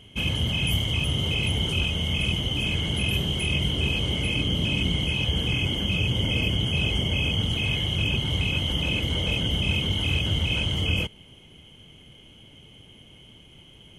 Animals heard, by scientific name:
Oecanthus fultoni